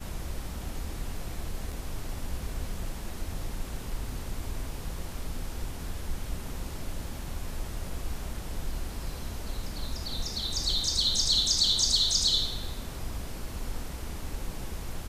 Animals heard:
Ovenbird